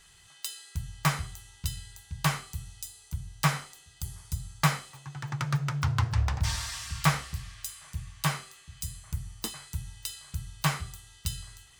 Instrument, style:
drum kit, funk